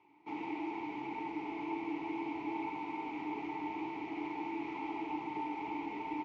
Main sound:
fan